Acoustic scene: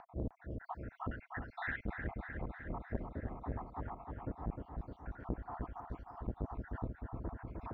park